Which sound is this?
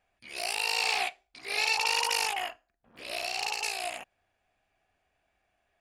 Zombie - subject C - zombie brat - crying.
Alien, Creature, Cry, Design, Fi, Fiction, Fiend, Ghoul, Horror, Monster, Sci, Science, Sci-Fi, Sound, Vocal, Voice, Zombie